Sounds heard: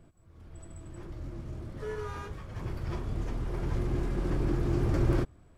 vehicle